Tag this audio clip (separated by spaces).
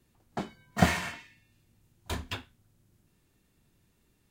crash soundeffect